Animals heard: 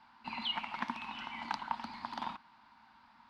Apapane, Red-billed Leiothrix